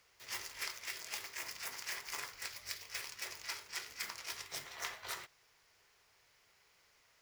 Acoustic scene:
restroom